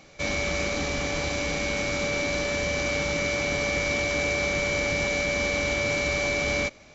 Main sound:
pump